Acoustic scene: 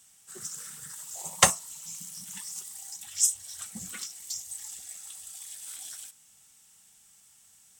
kitchen